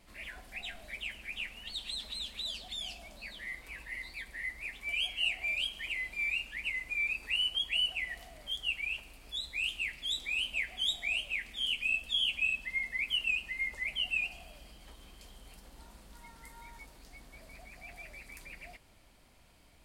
Hawaii birds and soft rain field recording
Some recordings of a particularly annoying bird in the early morning. I'm still working to identify the bird specifically and will update when I do.
birdsong, rainforest, soft-rain, hawaii, bird, field-recording, birds, nature, forest